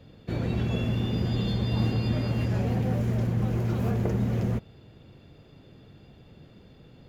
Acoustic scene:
subway